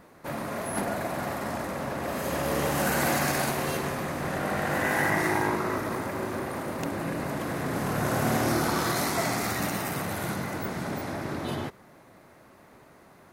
This recording was made in Medina, Marrakesh in February 2014.